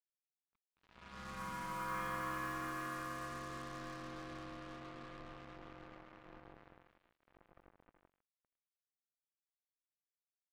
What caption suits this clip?
Bowed cymbal recorded with Rode NT 5 Mics in the Studio. Editing with REAPER.